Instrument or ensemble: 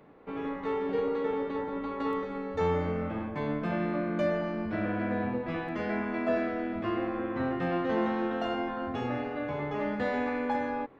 solo piano